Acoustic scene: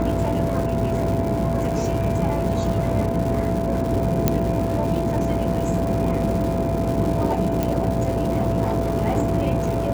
subway